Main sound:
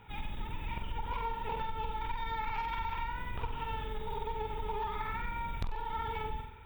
mosquito